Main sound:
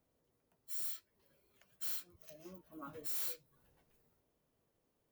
sniff